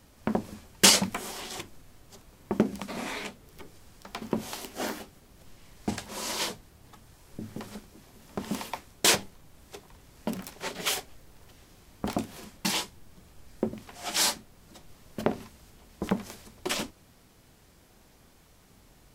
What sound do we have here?
wood 06b ballerinas shuffle
Shuffling on a wooden floor: ballerinas. Recorded with a ZOOM H2 in a basement of a house: a large wooden table placed on a carpet over concrete. Normalized with Audacity.